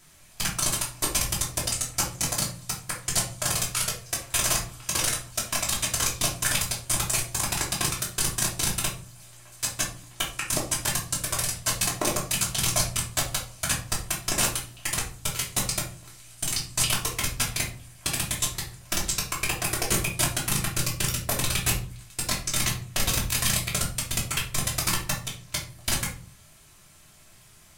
JK Het i Pen
A glitch rhythm sequence.
glitch, manipulation